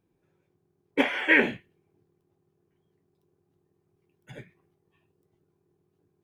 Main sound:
cough